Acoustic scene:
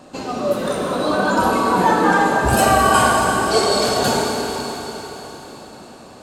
restaurant